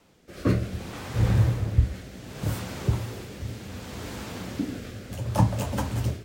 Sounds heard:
keyboard typing